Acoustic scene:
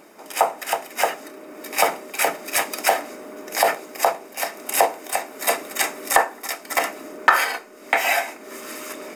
kitchen